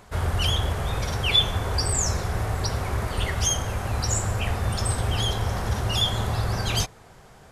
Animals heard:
Gray Catbird